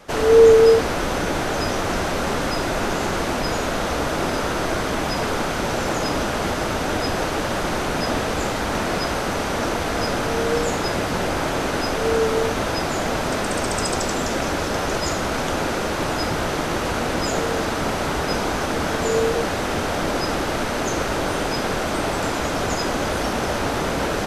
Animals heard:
Rufous-tailed Hummingbird, White-tipped Dove